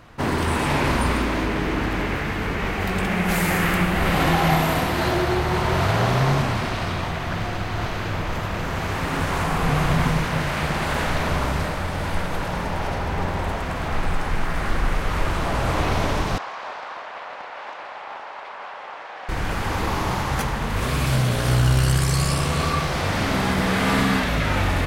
Traffic mel 2
field-recording, italy, main-street, traffic